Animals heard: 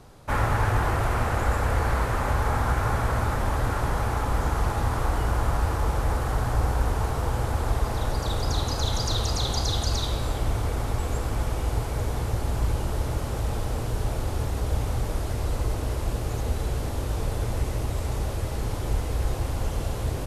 Ovenbird